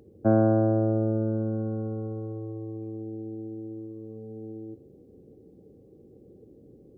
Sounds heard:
acoustic guitar, guitar, plucked string instrument, musical instrument, music